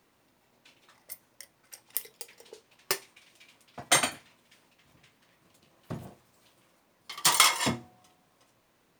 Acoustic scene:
kitchen